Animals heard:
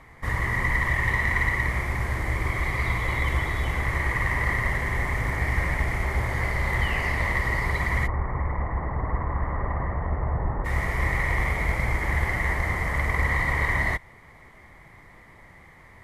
Veery